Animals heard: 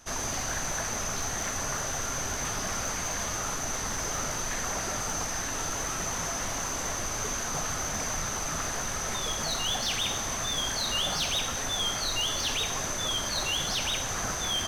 Rufous-breasted Wren